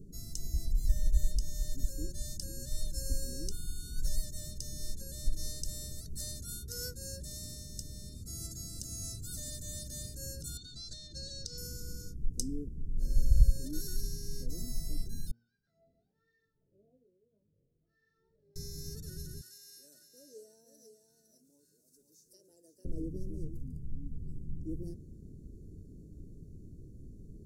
Recording of some traditional vietnamese Intruments
instrument, vietnam, strings, violin